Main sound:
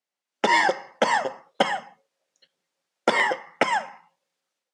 cough